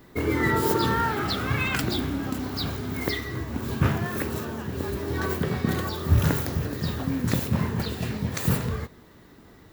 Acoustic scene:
residential area